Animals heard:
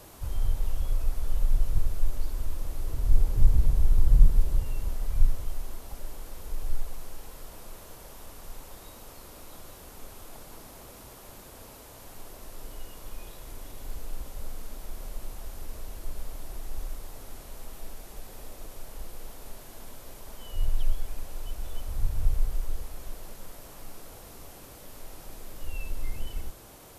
Dusky Flycatcher, Hermit Thrush